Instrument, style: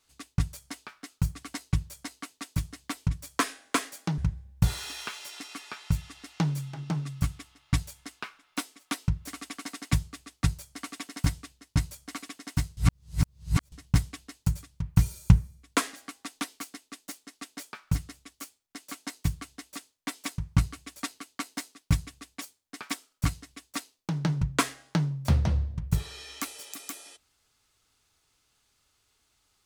drum kit, rock